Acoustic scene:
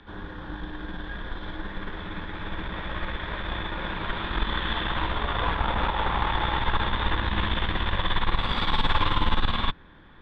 street